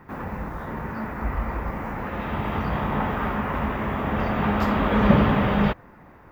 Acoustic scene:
residential area